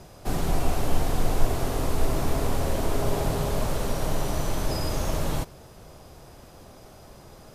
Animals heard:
Black-throated Green Warbler